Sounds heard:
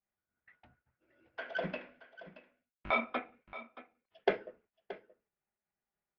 cutlery dishes, microwave